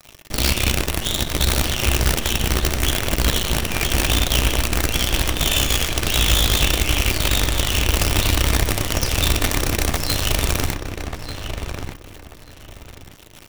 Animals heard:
Red-eyed Vireo, Scarlet Tanager